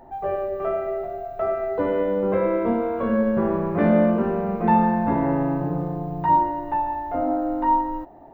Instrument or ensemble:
solo piano